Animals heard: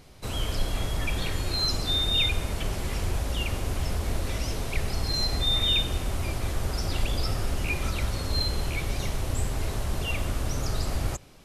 Black-capped Chickadee, Gray Catbird, Song Sparrow